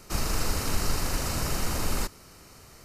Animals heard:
Red Squirrel